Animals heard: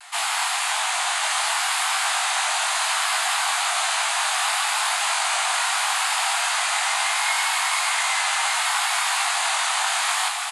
Pileated Woodpecker